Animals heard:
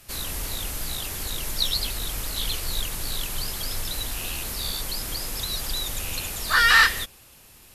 Erckel's Francolin, Eurasian Skylark, Hawaii Amakihi, Warbling White-eye